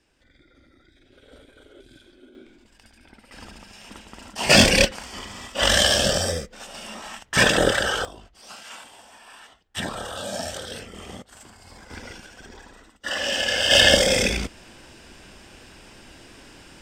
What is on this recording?
I am not looking to be credited at all it's just pure interest. I do this for fun. I did this with my mouth and pitched it down 3 semitones. No other effects were used.